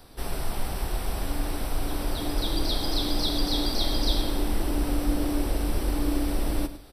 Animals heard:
Ovenbird